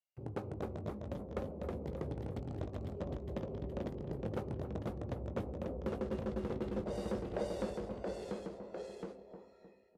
No effects applied on it, except for placing the toms in the panorama.